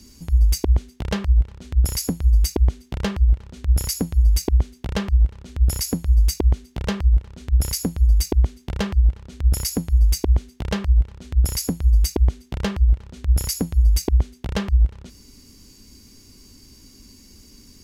shot sound 1-Audio
ambient, effect, minimal, musical, sound, sound-design, tech